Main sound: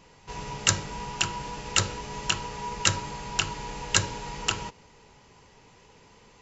valve